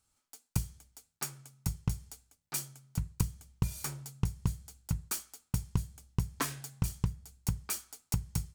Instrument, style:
drum kit, rock